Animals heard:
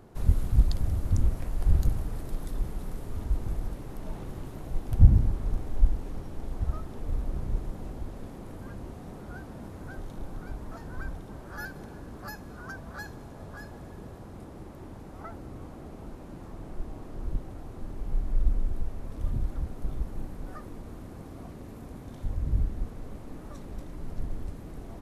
Canada Goose